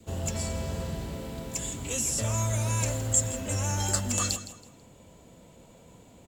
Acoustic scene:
car